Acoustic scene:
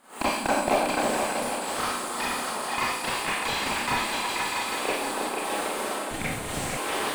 street